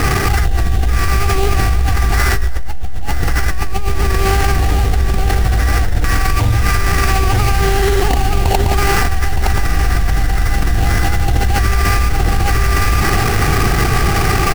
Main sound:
mosquito